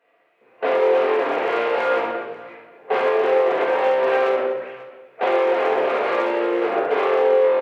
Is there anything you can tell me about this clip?
105-acdc-style-guitar-loop-01
acdc style chord riff progression type? 105bpm
guitar, rock, loop